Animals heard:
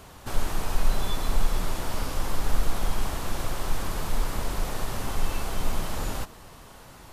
Hermit Thrush